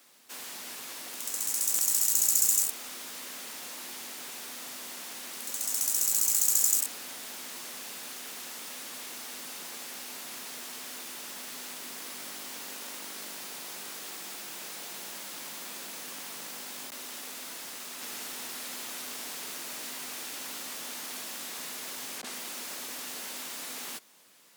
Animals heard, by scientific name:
Chorthippus biguttulus